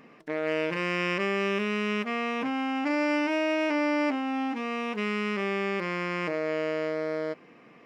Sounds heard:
wind instrument and woodwind instrument, musical instrument, music